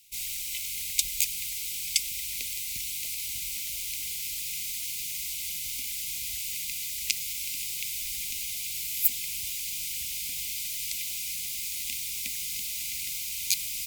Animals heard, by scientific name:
Poecilimon thoracicus